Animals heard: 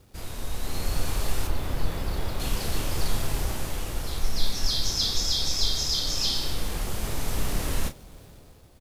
Eastern Wood pewee, Ovenbird, Red-eyed Vireo